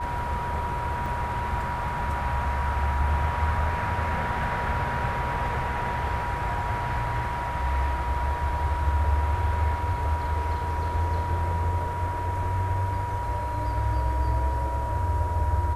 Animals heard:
Ovenbird, unidentified bird